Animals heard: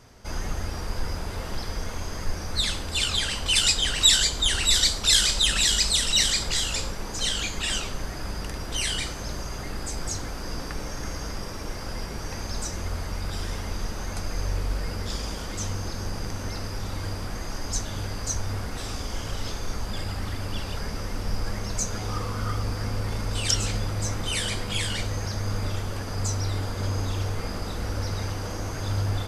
Boat-billed Flycatcher, Rufous-capped Warbler